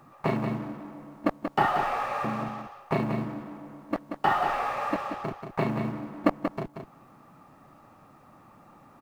emptyheartdrumloop90BPM
Atmospheric moody drum loop 90BPM
90, atmospheric, BPM, Drum, loop